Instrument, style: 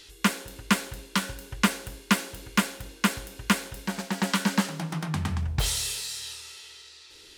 drum kit, punk